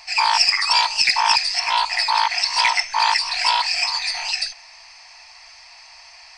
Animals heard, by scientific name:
Boana raniceps, Dendropsophus minutus, Dendropsophus nanus, Phyllomedusa sauvagii, Scinax fuscovarius